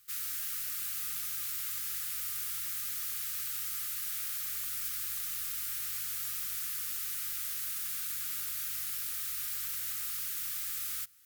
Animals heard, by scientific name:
Poecilimon affinis